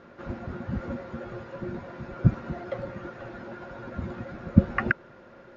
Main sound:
sneeze